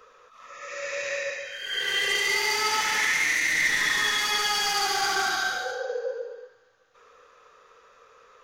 Creepy Ghost Scream
Creepy, Halloween, eerie, ghost, haunted, horror, scream, sound, spooky